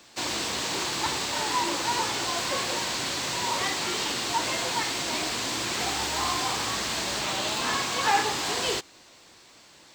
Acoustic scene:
park